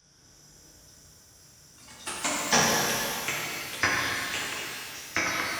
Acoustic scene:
kitchen